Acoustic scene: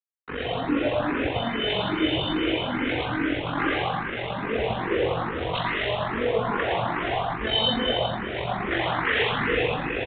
subway station